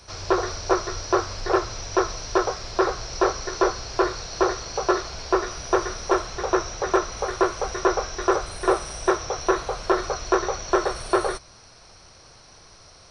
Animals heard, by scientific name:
Boana faber